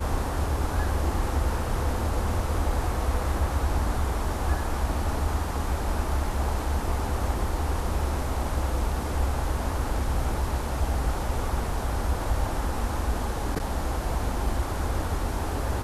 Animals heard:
Snow Goose